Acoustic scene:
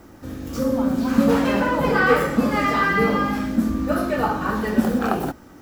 cafe